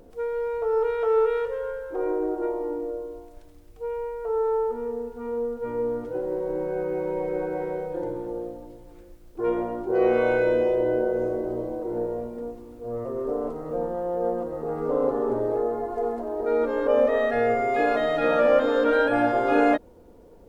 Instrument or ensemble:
wind octet